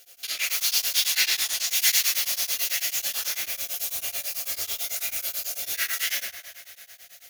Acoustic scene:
restroom